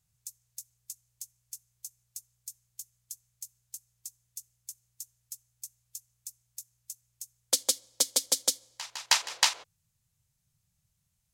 Hi Hat and Claps 95 bpm
clapping, moderate